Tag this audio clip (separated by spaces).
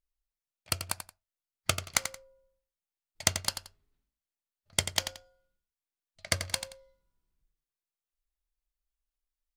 light switches string pull click switch toggle roof